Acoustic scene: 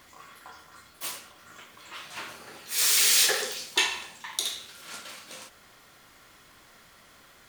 restroom